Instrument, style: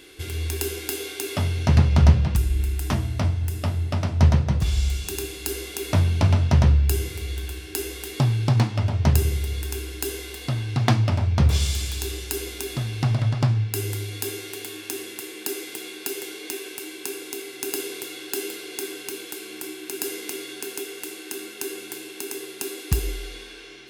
drum kit, jazz